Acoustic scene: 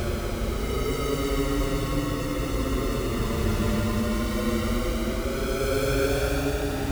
car